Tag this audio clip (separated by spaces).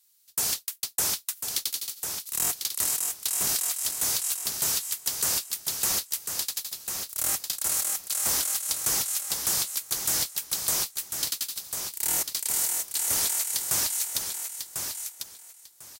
120BPM rhythmic electro electronic